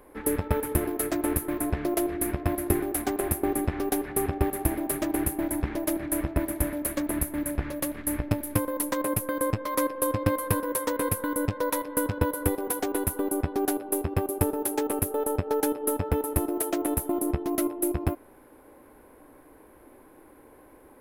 Video Game 7
Electronic music dance track made from individually crafted non sample based synths.
sync, tv, griffin, Video, Danny, Game, producer, loop, electronic, music, free